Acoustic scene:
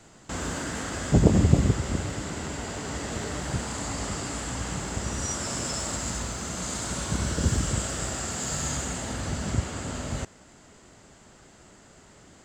street